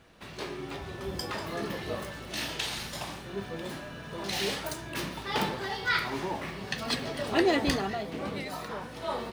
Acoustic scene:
restaurant